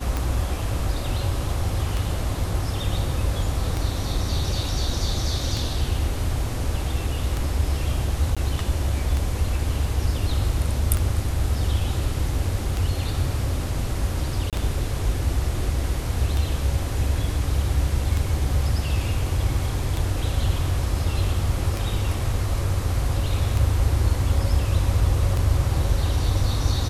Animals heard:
Ovenbird, Red-eyed Vireo